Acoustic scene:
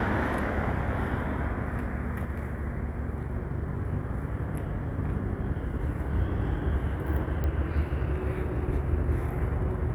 street